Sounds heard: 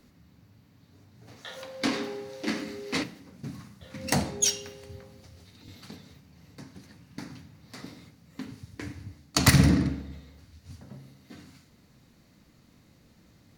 bell ringing, door open close, footsteps